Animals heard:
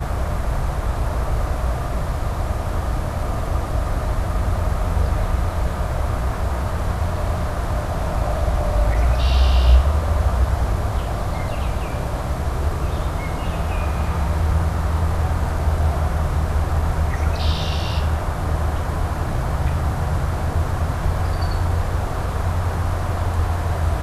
Red-winged Blackbird